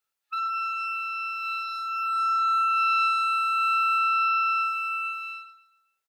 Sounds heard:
wind instrument and woodwind instrument, musical instrument, music